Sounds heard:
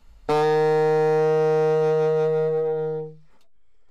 wind instrument and woodwind instrument, musical instrument, music